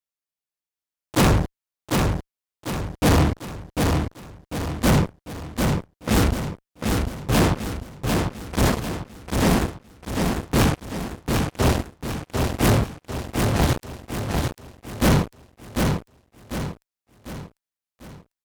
Powerfull Whooshes 2
Processed whoosh recordings for your motion graphic, fight scenes... or when you just need a little whoosh to you sound design :) Add reverb if needed and it's ready to go.
If you use them you can send me a link.